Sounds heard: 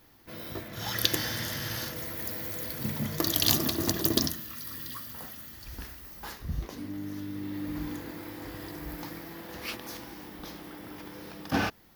microwave, running water